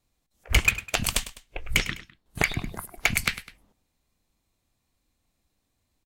broke my wrist so I can make this sound.
Please enjoy!